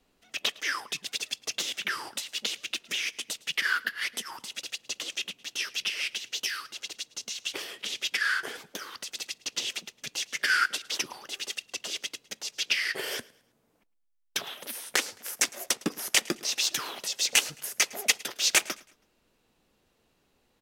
Beatboxing beat and SFX - all done with my vocals, no processing.
beatboxing, hi-hat, SFX, loop, drumset, snare, detroit, hiphop, chanting, weird, tribal, drum, human, tribalchanting, beat, beatbox, man, looping, strange, fast, male, echo, bass, loops